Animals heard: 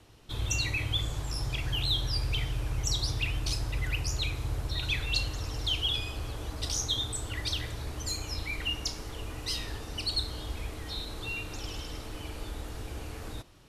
Eastern Towhee, Gray Catbird